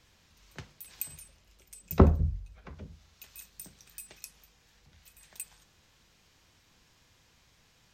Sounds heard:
door open close, keychain